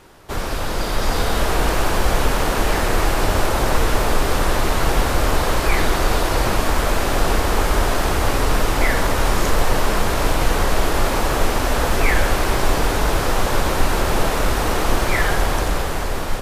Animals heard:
Ovenbird, Veery